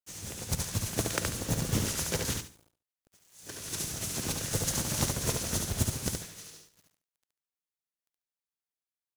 clothing movement
The movement of clothing (jeans)
Recorded with Sony HDR PJ260V then edited with Audacity
cloth, fabric, clothes, moving, army, rustle, pants, jeans, shirt, clothing, rustling, running, movement